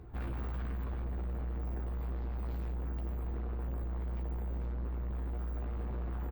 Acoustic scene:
bus